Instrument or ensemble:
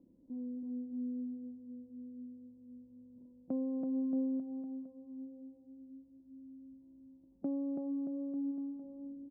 electric guitar